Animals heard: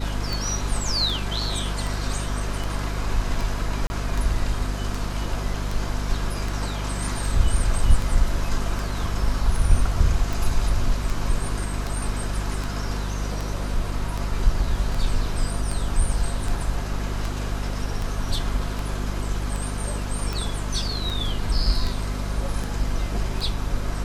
Bananaquit, Rufous-collared Sparrow, Silver-beaked Tanager, Yellow-backed Oriole